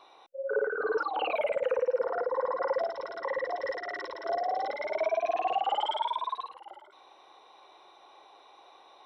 Bug-Robot Hybrid
Made from a female vocalization modulated with synth through a vocoder.
bug, creatures, sci-fi